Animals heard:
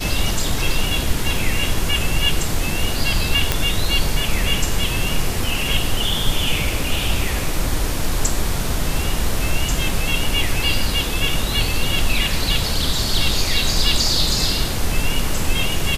Eastern Wood pewee, Ovenbird, Red-breasted Nuthatch, Scarlet Tanager, Veery